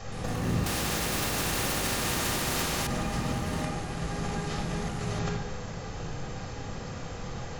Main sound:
valve